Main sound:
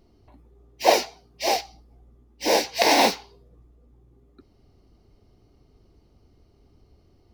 sniff